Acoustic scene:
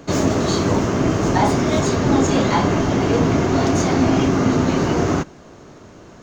subway